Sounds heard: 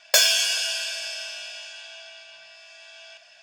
hi-hat, cymbal, percussion, musical instrument, music